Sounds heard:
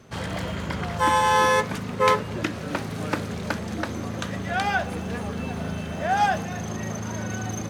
motor vehicle (road), vehicle